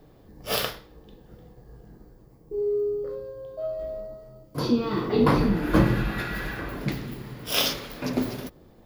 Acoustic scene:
elevator